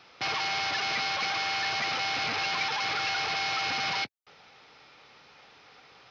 Another digital noise sample produced with Mr Alias2 VST.This makes use of the filter capabilities, the LFO sine wave and also ring modulation between the two main oscillators.The LFO sine wave creates an interesting set of background digital "pings".All in all, to me it sounds like the sound a large alien computer aboard a UFO should make.